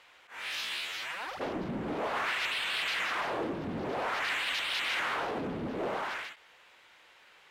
Retro Futuristic Alien Sound 01
sound, effect, futuristic, game, old, sample, computer, tune, scifi, school, retro, original, sci-fi, fiction, cool